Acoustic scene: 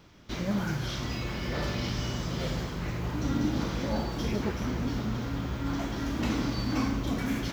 crowded indoor